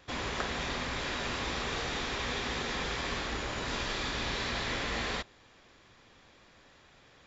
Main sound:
valve